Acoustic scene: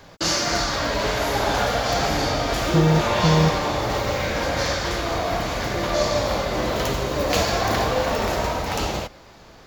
crowded indoor